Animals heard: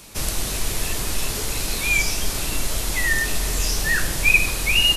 Yellow-backed Oriole